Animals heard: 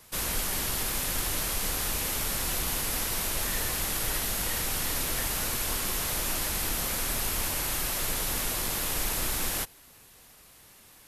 Erckel's Francolin